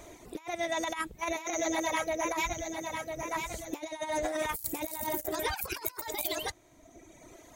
9 years old kids have had enough with you, their teacher. They staged a coup and surrounded you in the shcoolyard to end your tyranny. Mockery has always been an efficient weapon against dictators and so they are sticking their tongues out laughing to strip you of the last bit of your authority.
For this metaphoric execution, I used an extract of a classmate testing the recorder and our own laughs after the attempt. I sped up the pace of the track to give a childish tone to our voices and used an echo effect to amplify the impression that there are several sources for the sound.
Code typologie de Schaeffer : V''
Masse : son tonique
Timbre harmonique : son brillant, assez éclatant
Grain : Lisse
Allure : Vibrato
Dynamique : Attaque plutôt douce
Profil mélodique : variation serpentine
Profil de masse : Site : on entend différentes hauteurs.